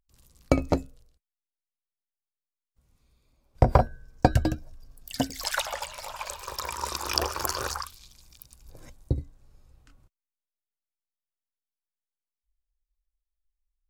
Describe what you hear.
Pouring Coffee (Several Times)
pour, cup